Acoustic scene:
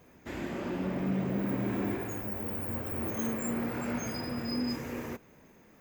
street